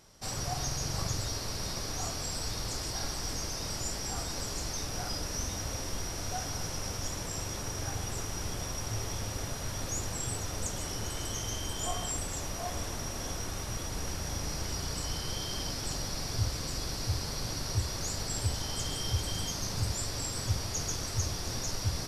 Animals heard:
Andean Emerald